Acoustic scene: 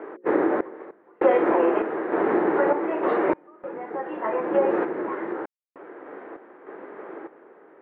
subway